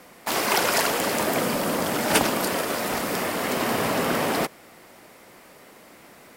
Relaxing Beach Waves
Recording of soft waves lapping on beach shore